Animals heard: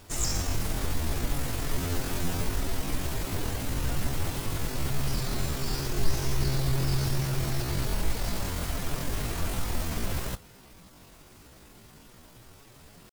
Ovenbird, Scarlet Tanager